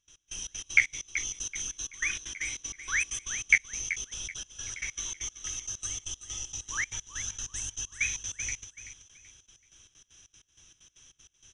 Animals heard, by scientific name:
Leptodactylus fuscus, Pithecopus azureus